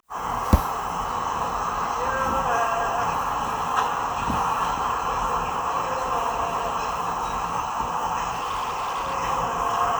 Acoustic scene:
park